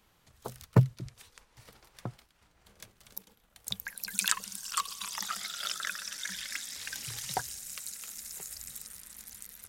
seltzer cleaned
Monaural recording of seltzer water being poured into a glass from a plastic bottle. The bottle cap is unscrewed with a hiss of escaping CO2 and the water is poured. The recording lingers to capture the bubbling of the seltzer water. Recorded with a Sennheiser ME66 microphone and a Marantz PMD660 audio recorder. Minor noise reduction applied.